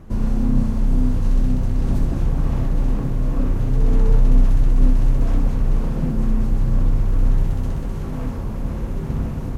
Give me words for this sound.
elevator noise
elevator, mechanic, noise